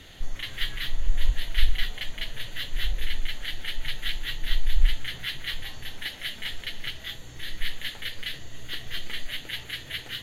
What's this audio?
soufriere soir
Night time on the porch in Soufriere, St Lucia, with the cicadas kicking up a crazy beat - recorded with the FiRe application on iPhone and a Blue Mikey.
cicadas, lucia, night, soufriere, st